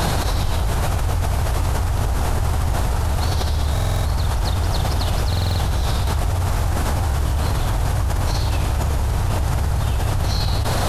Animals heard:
Gray Catbird, Ovenbird